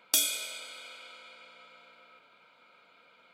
maypex-CBL bellride
AKG mic into M-Audio external sound card and USB into laptop.
Maypex drum kit, zildjian ride cymbal hit on the bell.
kit, drums, cymbal, hits, field-recording, zildjian-cymbal, ride, zildjian, bell-ride